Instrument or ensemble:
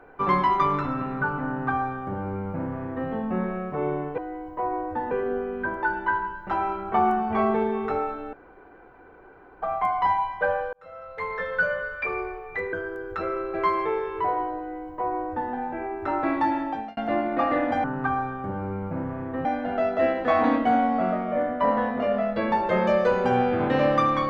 solo piano